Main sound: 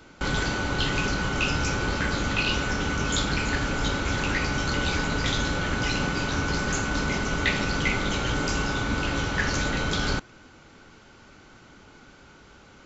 pump